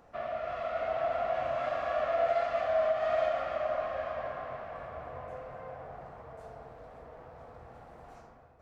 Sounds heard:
race car and auto racing, car, motor vehicle (road), vehicle